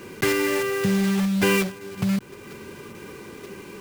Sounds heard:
electric guitar, guitar, plucked string instrument, musical instrument, music